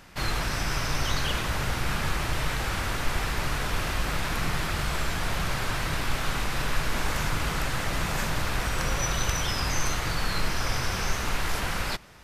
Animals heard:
Black-throated Blue Warbler, Black-throated Green Warbler, Red-eyed Vireo